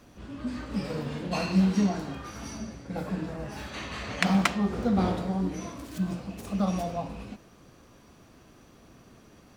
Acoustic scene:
restaurant